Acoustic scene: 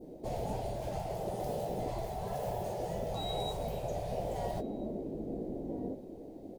subway station